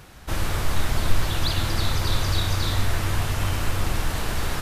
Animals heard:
Ovenbird